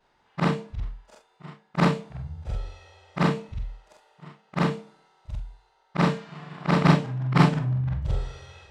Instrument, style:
drum kit, rock